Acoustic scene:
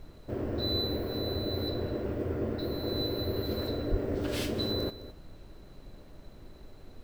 kitchen